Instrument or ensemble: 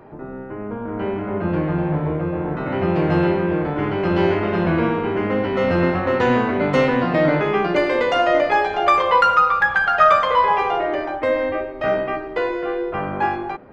solo piano